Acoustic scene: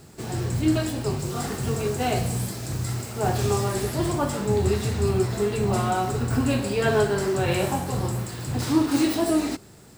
cafe